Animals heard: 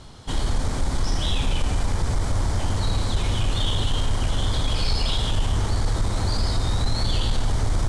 Eastern Wood pewee, Red-eyed Vireo, Scarlet Tanager